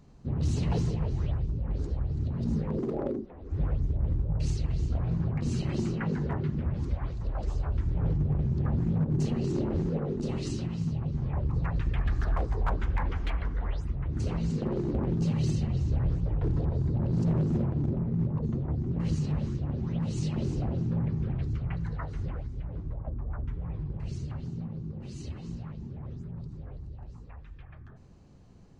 Hidden Track #22
All sounds and samples are remixed by me. A idea would be using this sound as a hidden track that can be heard on some artists music albums. e.g. Marilyn Manson.
alien, ambience, atmosphere, distortion, effect, electric, electronic, end, experimental, hidden, noise, processed, sample, track, vocoder, voice, weird